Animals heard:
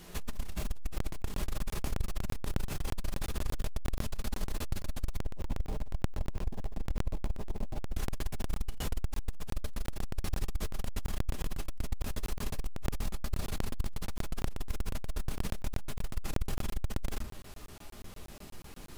Chestnut-sided Warbler, Hermit Thrush, Pine Warbler